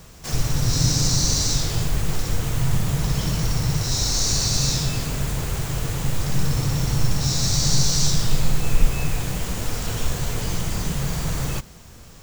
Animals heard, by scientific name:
Magicicada tredecassini